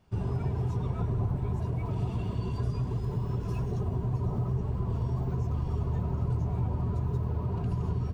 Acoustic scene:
car